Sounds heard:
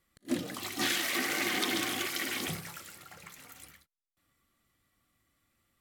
toilet flush, water, domestic sounds and home sounds